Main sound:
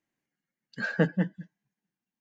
laughter